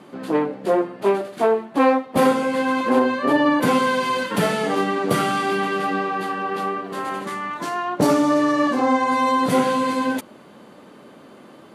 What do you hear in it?
Chinatown Funeral
The sounds of a funeral march outside a park in Chinatown NYC.